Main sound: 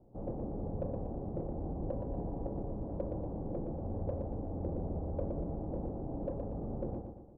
valve